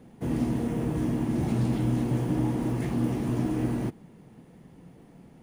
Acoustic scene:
cafe